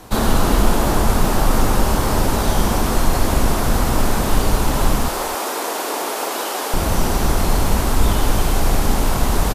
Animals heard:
Red-eyed Vireo